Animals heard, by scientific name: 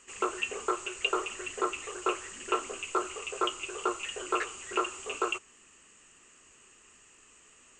Boana bischoffi, Boana faber, Leptodactylus latrans, Sphaenorhynchus surdus